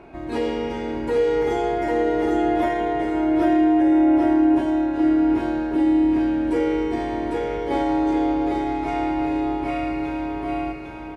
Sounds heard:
harp, musical instrument, music